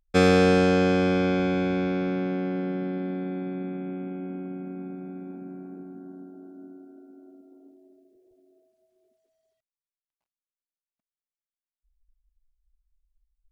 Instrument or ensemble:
harpsichord